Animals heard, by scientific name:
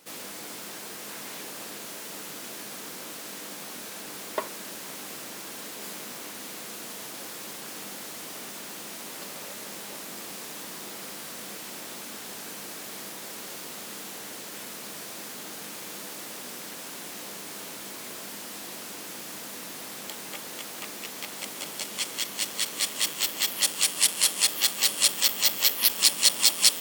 Gomphocerus sibiricus